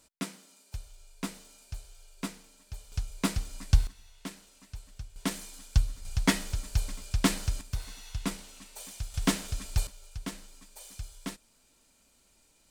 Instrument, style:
drum kit, rock